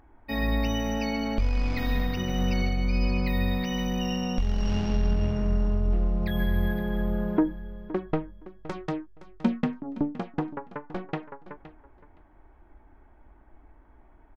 Playground Runaround
This sound was made in FL studio for a video game with an 8-Bit style. It's fast-paced and very retro sounding. Gives a good lively 80s or 90s vibe